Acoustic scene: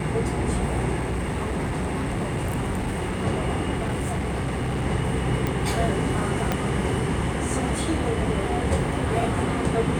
subway